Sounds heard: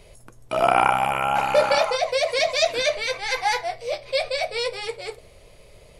laughter, human voice